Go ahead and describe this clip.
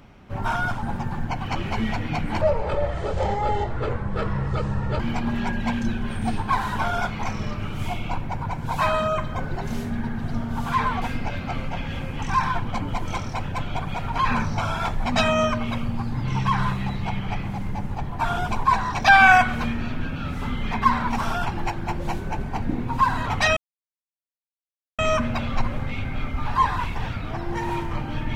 Luang Prabang Morning
City, East, Laos, Luang, Morning, Prabang, South